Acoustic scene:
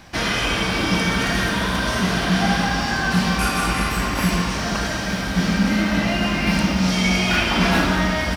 cafe